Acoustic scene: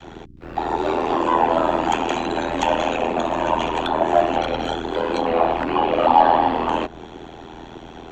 cafe